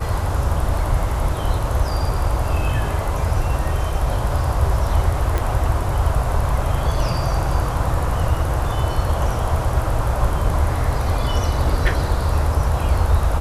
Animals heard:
Eastern Kingbird, Red-winged Blackbird, Wood Thrush